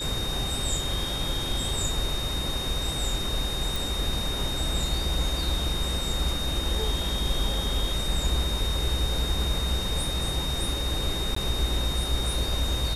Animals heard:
Rufous-collared Sparrow, unidentified bird